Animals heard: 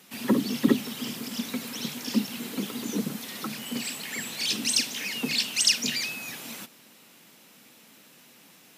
White-browed Sparrow-Weaver